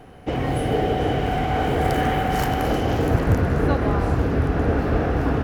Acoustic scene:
subway